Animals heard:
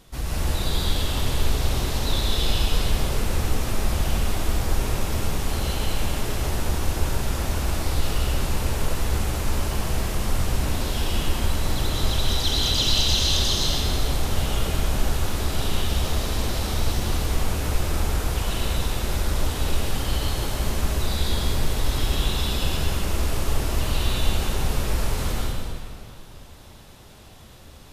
Blue-headed Vireo, Ovenbird, Red-eyed Vireo